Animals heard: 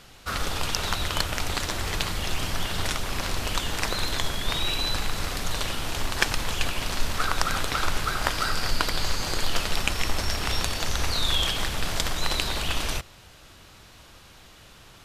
American Crow, Black-throated Green Warbler, Blackburnian Warbler, Eastern Wood pewee, Pine Warbler, Red-eyed Vireo, Red-winged Blackbird